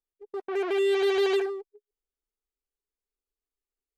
A funny warbling sound from a strange and flexible patch I created on my Nord Modular synth.
nord, weird, synthetic, strange, modular, digital, sound-design